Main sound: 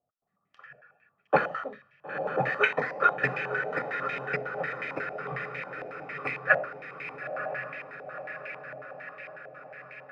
cough